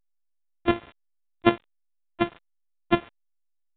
Now in multiple takes. (but the first take sounds a little strange and faked)
air, bamboo, branch, cane, fake, faked, flap, foley, move, slash, slice, stance, stick, swash, sweep, swing, swoosh, swosh, synth, synthetic, tree, wave, whip, whoosh, wind, wood, woosh